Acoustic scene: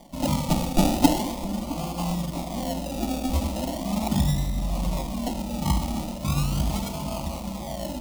cafe